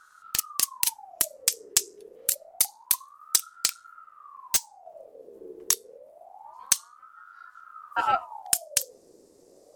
Spoons beating
Anhembi, Beating, Cutlery, Spoons